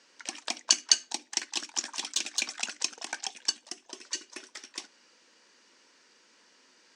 mixing omelette
Mixing some omelette in a dish with a fork.
Recorded by Sony Xperia C5305.
kitchen, cooking, omelette, mixing, house-recording